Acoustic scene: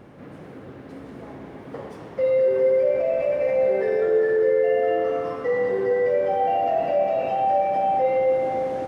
subway station